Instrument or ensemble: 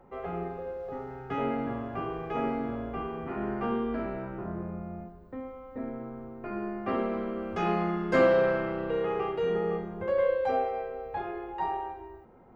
solo piano